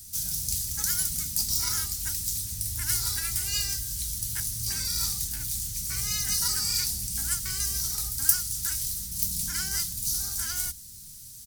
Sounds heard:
fowl, livestock and farm animals and working animals, animal